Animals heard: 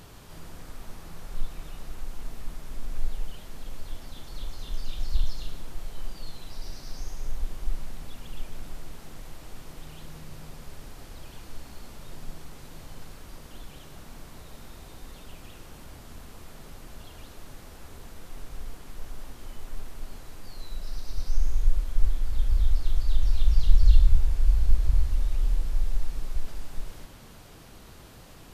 Black-throated Blue Warbler, Ovenbird, Red-eyed Vireo, Winter Wren